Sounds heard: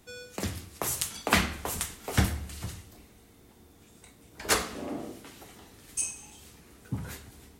bell ringing, door open close, footsteps